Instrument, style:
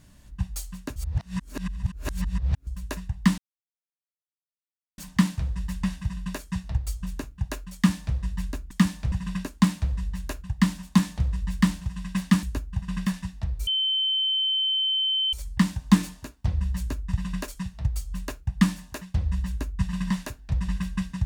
drum kit, latin